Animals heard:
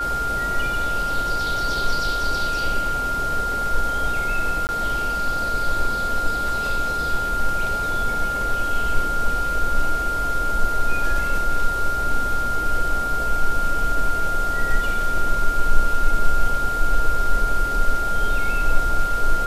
Ovenbird, Pine Warbler, Red-eyed Vireo, Wood Thrush